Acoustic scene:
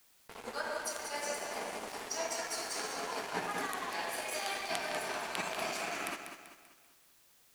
subway station